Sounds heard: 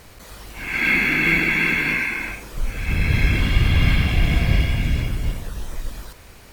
breathing, respiratory sounds